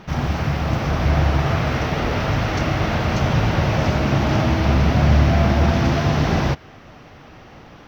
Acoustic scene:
residential area